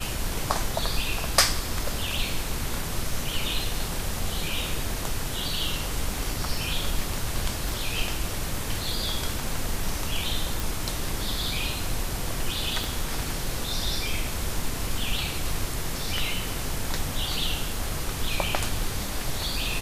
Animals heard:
Red-eyed Vireo